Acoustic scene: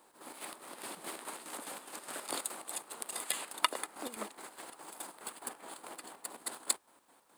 street